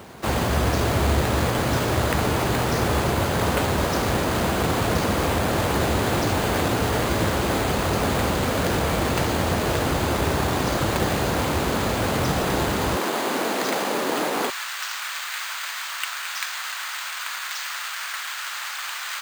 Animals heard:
Unknown